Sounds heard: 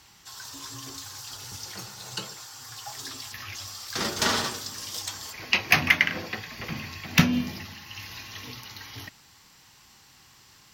cutlery dishes, running water